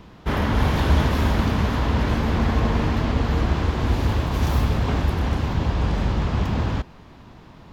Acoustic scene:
residential area